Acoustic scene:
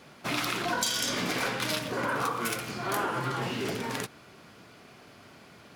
crowded indoor